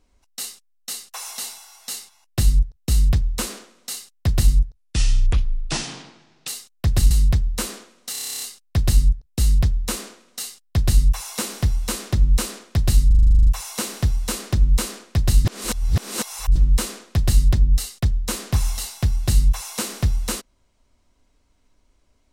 I created these perfect Drum Beat/loops using my Yamaha PSR463 Synthesizer, my ZoomR8 portable Studio, Hydrogen, Electric Drums and Audacity.
trap, rhythm, rap, techno, hip, Drum, dub, house, club, music, rock, beat, jazz, edm, loop, hop, step, bpm, hydrogen